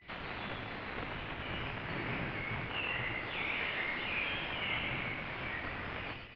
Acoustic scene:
park